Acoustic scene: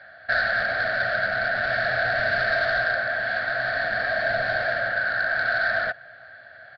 street